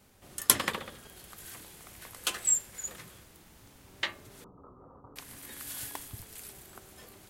Opening and closing a gate 2
Opening and closing a gate.
creak, open, door, gate, hinge, opening-gate